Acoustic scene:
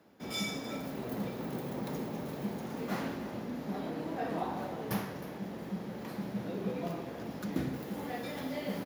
restaurant